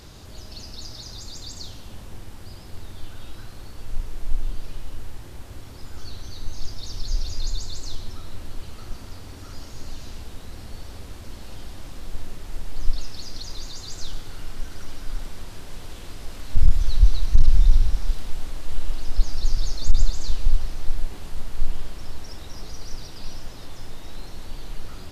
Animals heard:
American Crow, Chestnut-sided Warbler, Eastern Wood pewee, Indigo Bunting